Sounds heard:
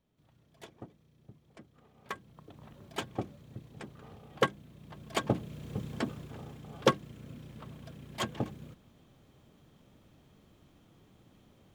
mechanisms, car, motor vehicle (road), vehicle